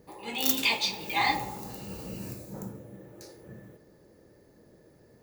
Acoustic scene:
elevator